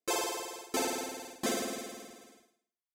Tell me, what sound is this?
Jingle Lose 01
An 8-bit losing jingle sound to be used in old school games. Useful for when running out of time, dying and failing to complete objectives.
8bit, Jingle, SFX, Old-School, Lose, Game, Video-Game, 8-bit, Death, Nostalgic